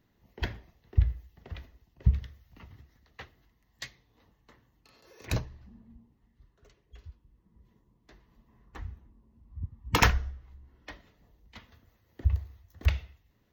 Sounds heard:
door open close, footsteps, light switch